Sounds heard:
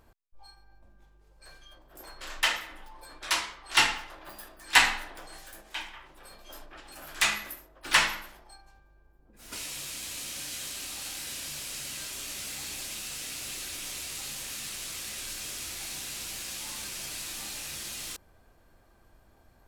door open close, phone ringing, running water